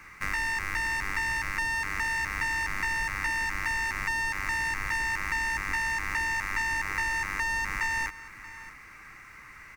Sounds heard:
alarm